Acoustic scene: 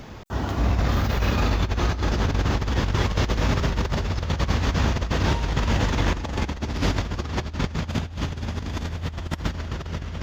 residential area